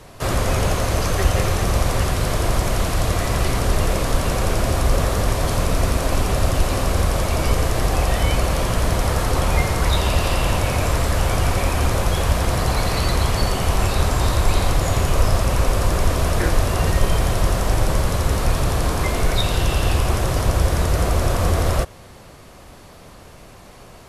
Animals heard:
Red-winged Blackbird, Song Sparrow